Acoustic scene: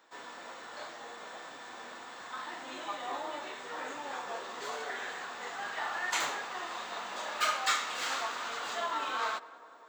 cafe